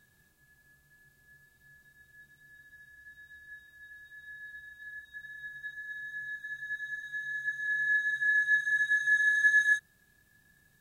glass buildup
I just hit a glass with a spoon. Contains a little intended oversteer at the end. Recorded with the t.bone SC450USB.
Edit 2022: If you have published something with this sound on the internet or I can look at it some other way, you can DM it to me if you want. I would love to see what it has been used for!
buildup, transition, movie, cinematic, cinema, scarry, build-up, glass, tension